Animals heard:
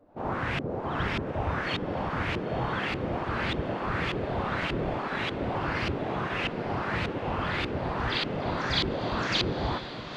Black-throated Blue Warbler, Black-throated Green Warbler, Ovenbird, Pine Warbler, Red-eyed Vireo